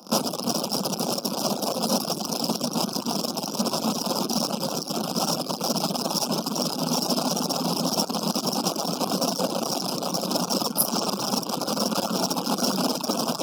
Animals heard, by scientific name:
Microcentrum rhombifolium